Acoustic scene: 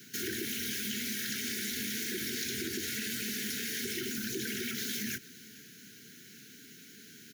kitchen